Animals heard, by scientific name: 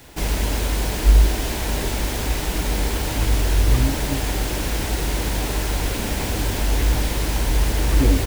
Chorthippus corsicus